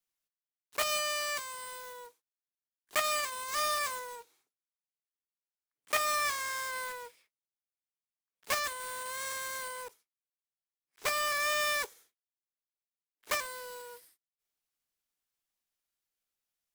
This is several takes in a row of the typical party noise maker.